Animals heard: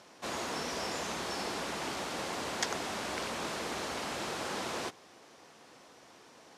Brown Creeper